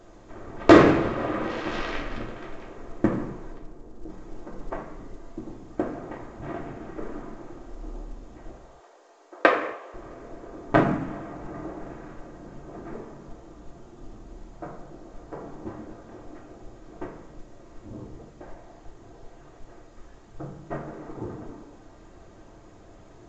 Distant Fireworks, recorded with a Zoom H1.